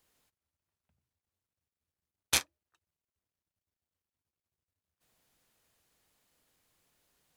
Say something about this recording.
Handmade wooden crossbow as would be authentic to the medieval time period. Cock and Dry Fire, several takes. Unedited original studio recording. Only talking between takes was deleted. AKG C414 > Symetrix 528e > ProTools 96 i/o.